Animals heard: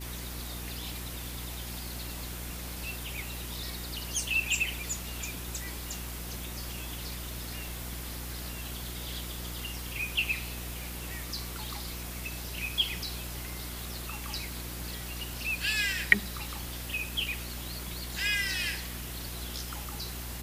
Common Bulbul, Red-faced Crombec, Speckled Mousebird, White-bellied Go-away-bird